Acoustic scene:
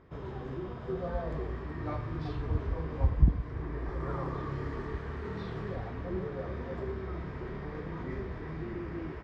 residential area